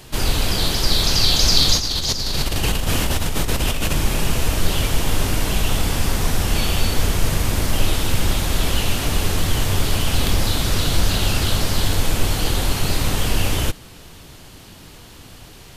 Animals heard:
Black-throated Green Warbler, Ovenbird, Red-eyed Vireo